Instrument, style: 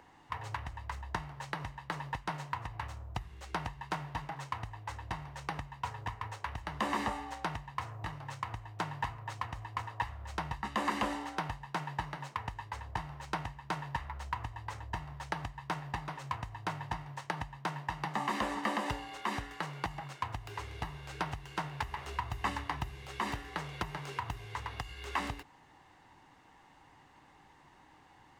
drum kit, latin